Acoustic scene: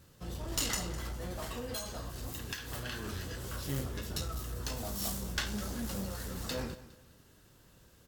restaurant